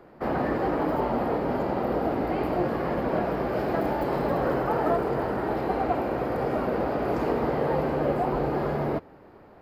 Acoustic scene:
crowded indoor